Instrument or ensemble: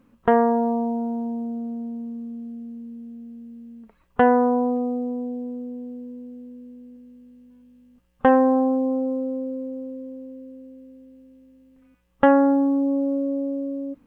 electric guitar